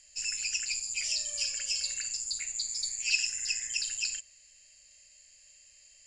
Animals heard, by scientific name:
Dendropsophus minutus, Dendropsophus nanus, Leptodactylus podicipinus, Physalaemus albonotatus